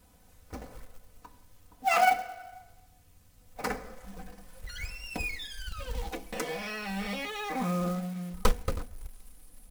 Door Creak
Recorded this while going to the loo in a camping trip. The door was pretty creaky so I decided to record it because it could be a good sound effect. Of course I didn't have any equipment with me so the sound was recorded on my phone, which is why it's a bit echoey and shabby.